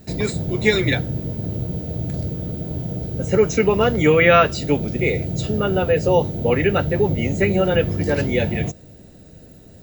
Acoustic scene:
car